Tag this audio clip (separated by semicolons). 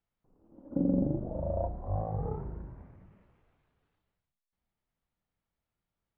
slow; horror; beast; growl; monster; scary; creature; roar; deep; growling; bass